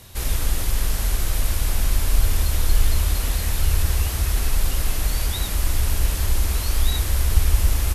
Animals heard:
Hawaii Amakihi